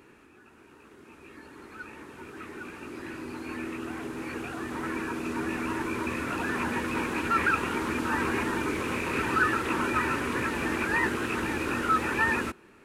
ag20jan2011t47
Recorded January 20th, 2011, just after sunset. This one has a little bit of a lot. Frogs, Fulvous Whistling Duck, Snow Geese. Mallards.
anas-platyrhynchos, chen-caerulescens, dendrocygna-autumnalis, frogs, fulvous-whistling-duck, mallard, sherman-island, snow-geese